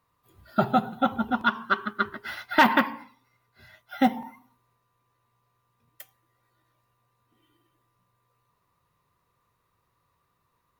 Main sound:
laughter